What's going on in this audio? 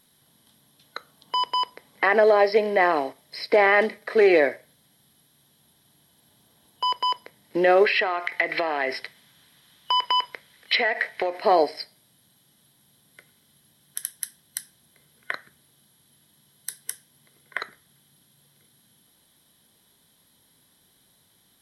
Lifepak 12 touched
Sound grab of a Lifepak 12 ECG Monitor / Defibrillator. Beeps and voice prompts. Borrowed while I was working on a defib tester. It does a bunch of other stuff like invasive BP and was having general printing issues but ... I don't remember what the record chain was.
ecg, ekg, defibrillator